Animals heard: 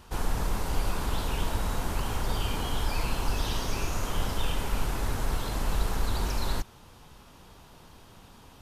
American Robin, Black-throated Blue Warbler, Ovenbird, Red-eyed Vireo